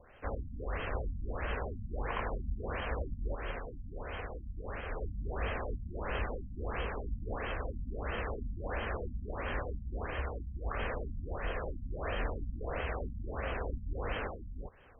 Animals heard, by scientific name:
Phyllomedusa distincta